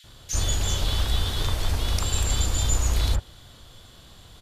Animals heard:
Black-capped Chickadee